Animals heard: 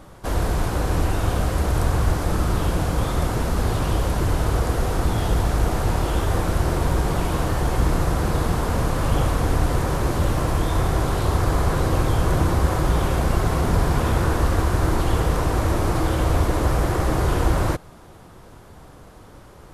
Red-eyed Vireo